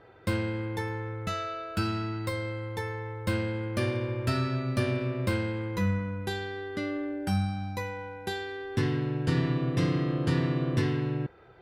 Also an oldie, one I thought up on guitar myself,this time acoustic. Just a few simple chords and some ornaments(I put the notes into a sample instrument of MMM2006)...